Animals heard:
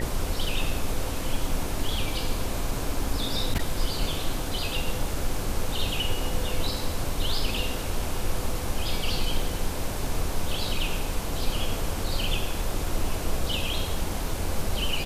Red-eyed Vireo